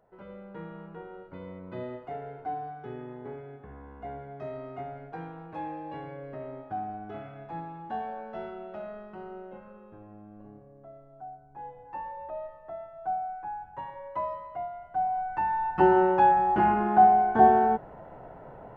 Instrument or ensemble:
solo piano